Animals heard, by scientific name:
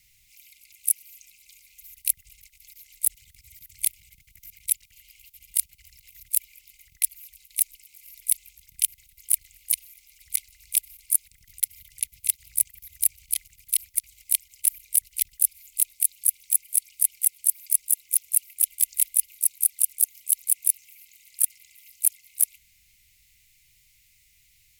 Decticus verrucivorus